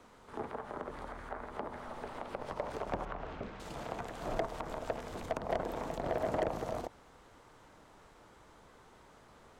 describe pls
BC car on gravel
Car pulling up on gravel, extremely close perspective